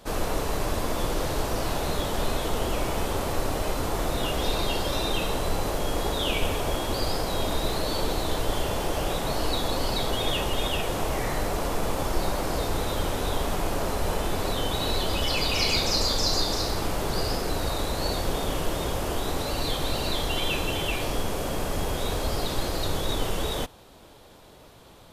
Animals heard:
Black-capped Chickadee, Eastern Wood pewee, Ovenbird, Veery, White-throated Sparrow